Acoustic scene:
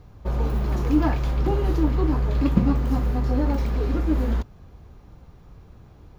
crowded indoor